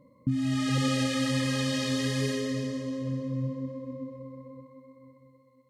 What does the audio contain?
Magic 1. Grain+Smooth
While making an ambient track simulating a fortune teller's caravan, I designed 3 sounds in Pro Tools by layering and editing presets within Ambience and Soft Pads. They add a bit of magical flare when the tarot card reader turns over a card.
This sound can be used for any kind of transition, item acquisition, quest accomplished, or other quick sound effect which needs a light, magical quality.
Complete, Discovery, Fantasy, Light, Magic, Mystical, Quest, Quick, Sound-Design, Task, Video-Game